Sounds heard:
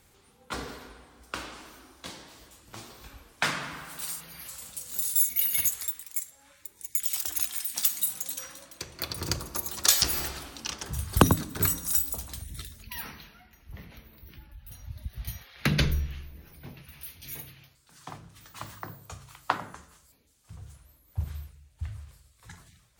door open close, footsteps, keychain